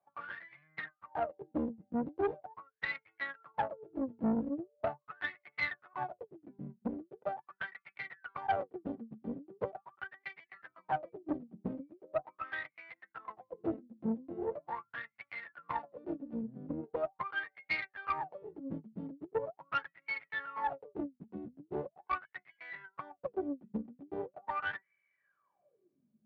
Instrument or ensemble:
acoustic guitar